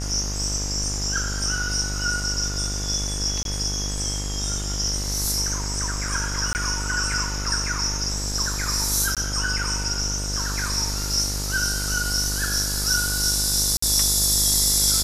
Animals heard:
Amazonian Grosbeak, Thrush-like Wren, White-throated Toucan